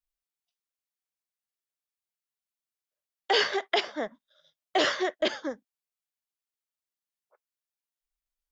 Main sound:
cough